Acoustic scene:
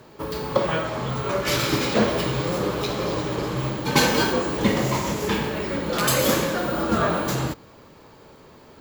cafe